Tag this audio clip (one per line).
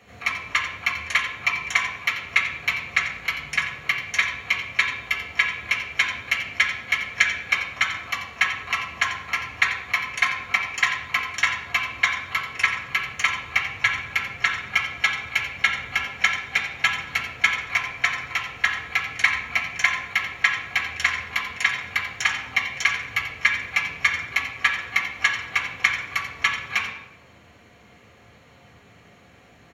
clock
tick
ticking